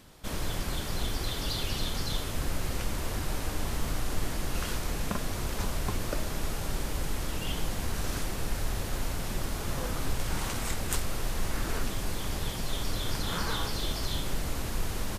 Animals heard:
Ovenbird